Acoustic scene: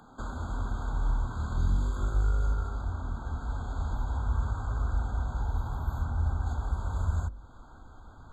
street